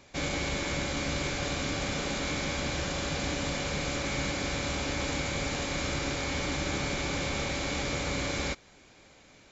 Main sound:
pump